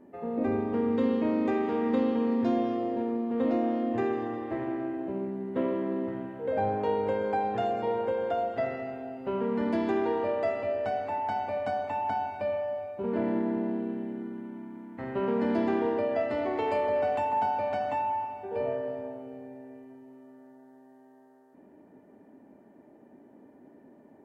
Over the city Piano theme
improvisation, theme, film, movie, melancholic, cminor, piano, cinematic